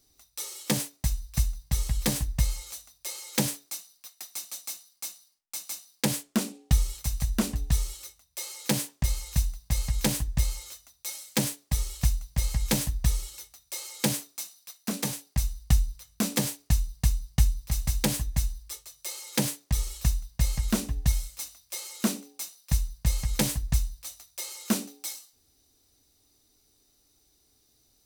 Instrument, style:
drum kit, hiphop